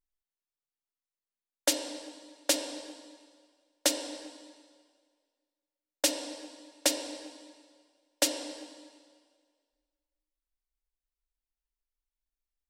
Trap Snare, 110 BPM
Drill, Snare, Trap